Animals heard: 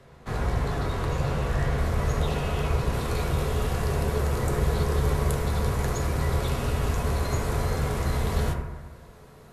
Blue Jay, Red-bellied Woodpecker, Red-winged Blackbird